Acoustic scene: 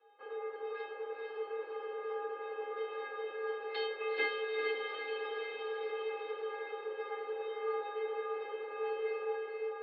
bus